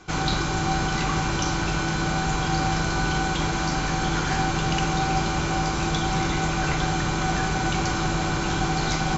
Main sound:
pump